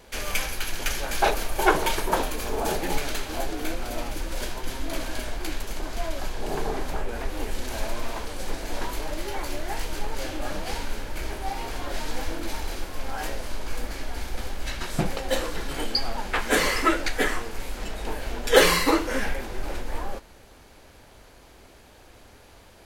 restaurant airport
people, restaurant, talking